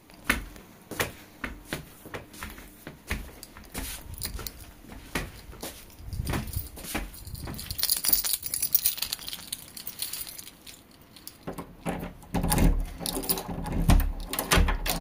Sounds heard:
door open close, footsteps, keychain